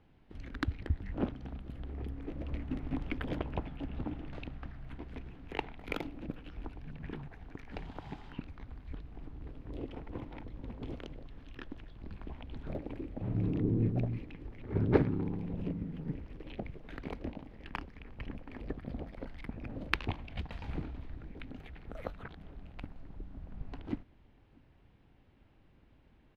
eating cats 250611
25.06.2011: about 19.00. at my home. four crunching, hissing and growling cats. they were eating cats feed from huge box.
animals, cats, cracking, crunching, eating, field-recording, growling, hissing, inside, poland, poznan, spitting